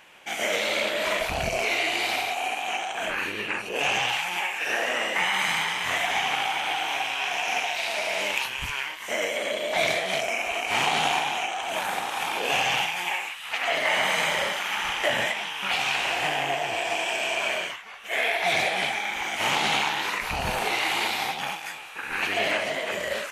Zombie group 2 (small)
A smaller group of 2 zombies
disease, horror, sound, vocal, zombie